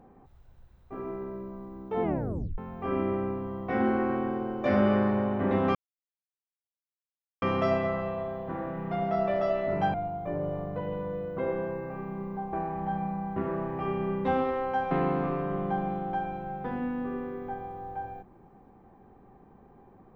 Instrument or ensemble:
solo piano